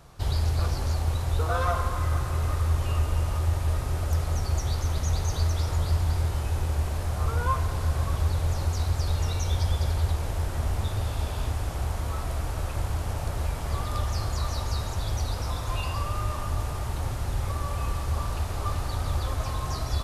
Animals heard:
American Goldfinch, Canada Goose